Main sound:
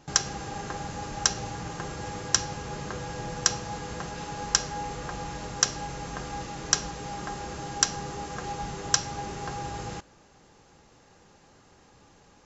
valve